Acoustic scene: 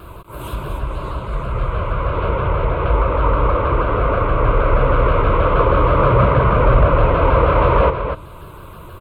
residential area